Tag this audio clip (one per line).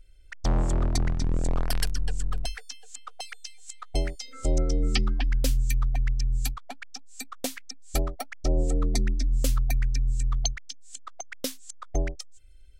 digital
dub
dubstep
echo
loop
minimal
modular
pan
panning
reggae
synth
synthesizer